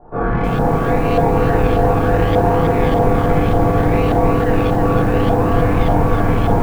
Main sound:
pump